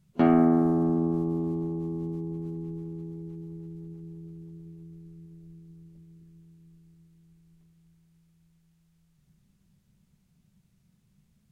E open string
open E string on a nylon strung guitar.
classical, e, guitar, note, nylon, open, spanish, string